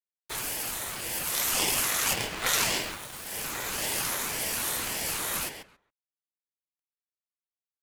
Cutting the carwash
Short recording from my apartment window of a carwash being cut in half. Not lots to hear, but interesting nonetheless.
cutting, cut, industrial, metal